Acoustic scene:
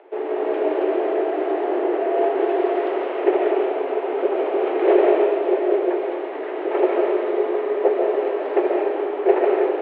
bus